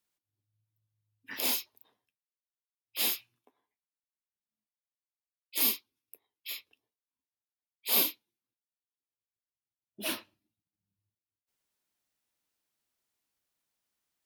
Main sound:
sniff